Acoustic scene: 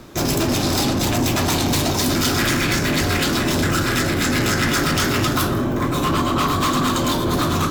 restroom